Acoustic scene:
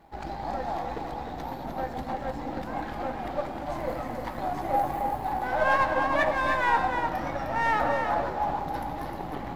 park